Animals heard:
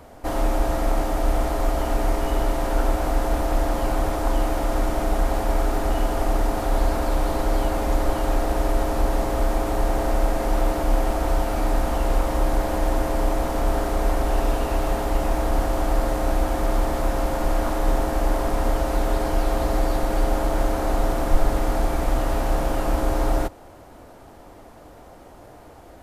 American Robin, Common Yellowthroat